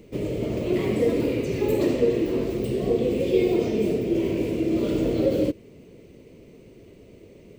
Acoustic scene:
subway station